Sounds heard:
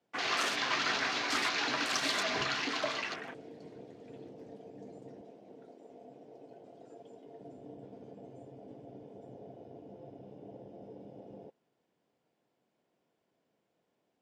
running water, toilet flushing